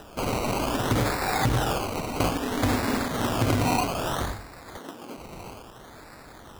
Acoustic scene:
kitchen